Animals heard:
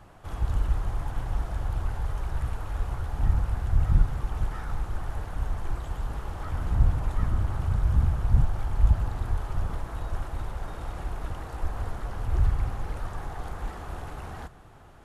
American Crow